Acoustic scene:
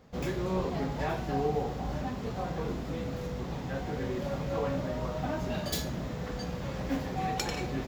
restaurant